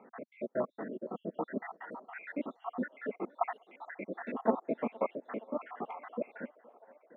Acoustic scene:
crowded indoor